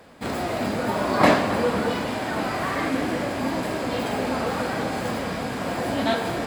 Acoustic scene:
crowded indoor